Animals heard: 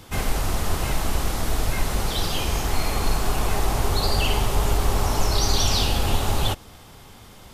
Black-throated Green Warbler, Chestnut-sided Warbler, Ovenbird, Red-eyed Vireo, White-breasted Nuthatch